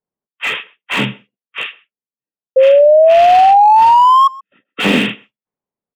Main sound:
sniff